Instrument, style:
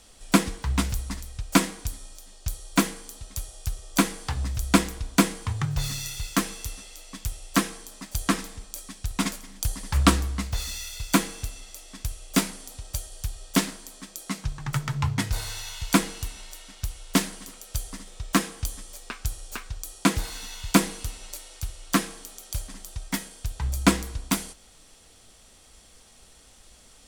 drum kit, funk